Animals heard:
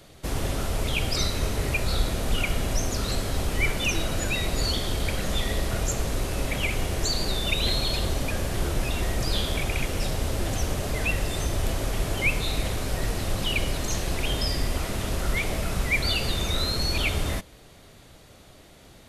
Eastern Wood-Pewee, Gray Catbird